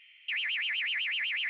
SCIAlrm 8 bit high ufo
8-bit similar sounds generated on Pro Tools from a sawtooth wave signal modulated with some plug-ins
8bit, alarm, alert, beep, computer, robot, scifi, spaceship, synth